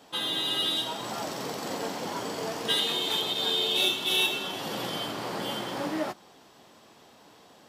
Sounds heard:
chatter, traffic noise and roadway noise, vehicle horn and car horn and honking, engine, car, motor vehicle (road), vehicle, alarm, human group actions